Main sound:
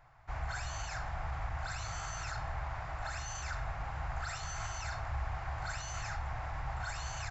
slide rail